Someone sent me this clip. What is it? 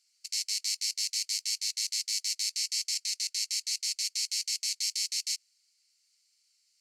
Animal Cicada Solo Loop
Sound of a single cicada (Close Recording // Loop).
Gears: Zoom H5
animal, nature